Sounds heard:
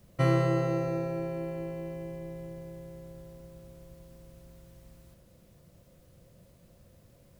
acoustic guitar, strum, guitar, plucked string instrument, musical instrument, music